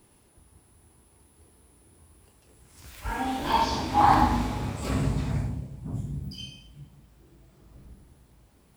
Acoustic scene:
elevator